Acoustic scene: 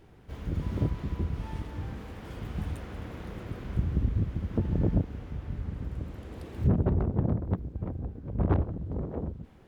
park